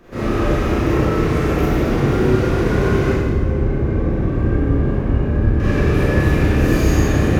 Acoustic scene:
subway